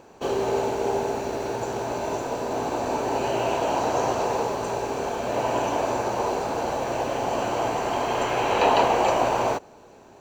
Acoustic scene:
car